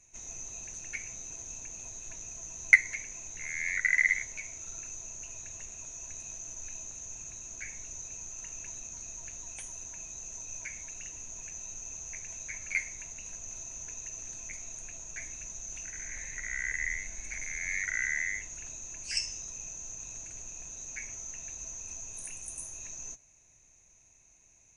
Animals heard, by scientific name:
Dendropsophus minutus, Leptodactylus podicipinus, Pithecopus azureus